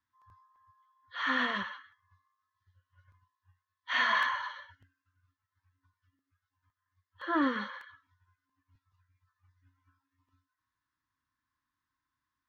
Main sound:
sigh